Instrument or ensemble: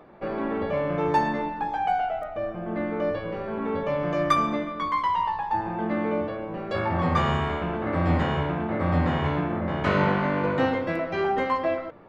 solo piano